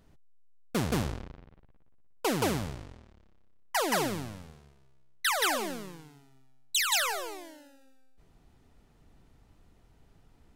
Laser compilation 04
Created using the Korg Electribe 2 (the synth variant) analogue modeling synthesis engine and FX.
If you don't like the busywork of cutting, sorting, naming etc., you can check out this paid "game-ready" asset on the Unity Asset Store:
It's always nice to hear back from you.
What projects did you use these sounds for?
gun, short, game, space, shot, phaser, weapon, arcade, zap, shoot, blaster, simple, ship, synthetic, video-game, laser, classic, Sci-Fi, spaceship, electronic, shooting, action, blast, retro, fire, lo-fi, science-fiction